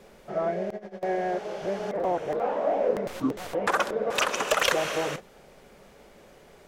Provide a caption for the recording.
Radically cut up voice samples
concrete, edits, industrial, music, tape, ups